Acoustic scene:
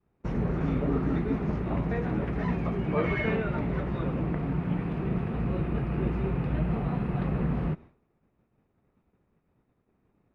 subway station